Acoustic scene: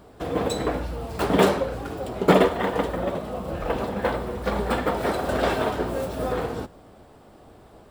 crowded indoor